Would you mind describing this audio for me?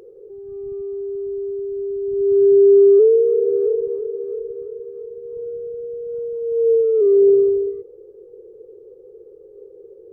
signal sound for a dark soundscape
tonal, synth, dark